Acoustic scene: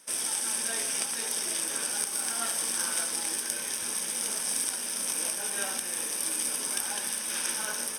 restaurant